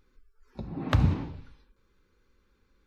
Wooden chair 5
Moving a wooden chair on a wooden floor.
{"fr":"Chaise en bois 5","desc":"Déplacement d'une chaise en bois sur du parquet.","tags":"chaise bois meuble bouger déplacer"}
table, moving, furniture, push, chair, wooden, wood